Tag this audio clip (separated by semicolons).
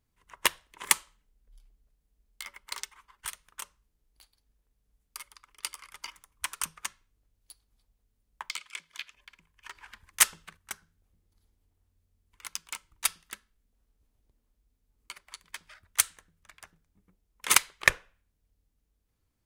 30-06; marksman; dryfire; rack; click; rifle; ammunition; indoors; gunfight; shot; load; ammo; war; spring; bolt; sniper; reload; WW2; gun; cartridges; firearm; Weapon